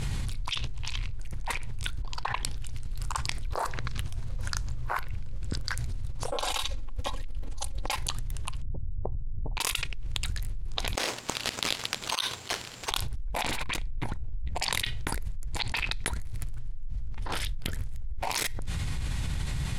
Miked at 4-6" distance.
Egg pulp squished between fingers.
fluid, gelatinous, organic, squirt, squish